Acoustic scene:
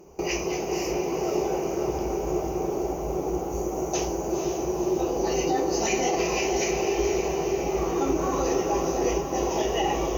park